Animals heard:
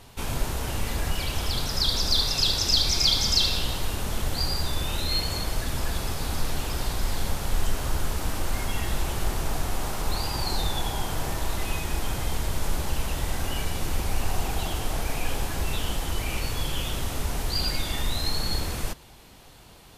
Eastern Wood pewee, Hermit Thrush, Ovenbird, Red-eyed Vireo, Scarlet Tanager